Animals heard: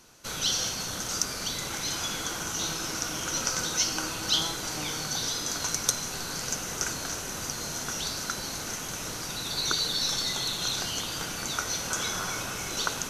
Apapane, Hawaii Akepa, Hawaii Creeper, Iiwi